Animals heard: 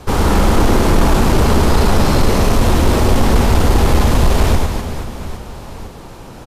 Black-throated Blue Warbler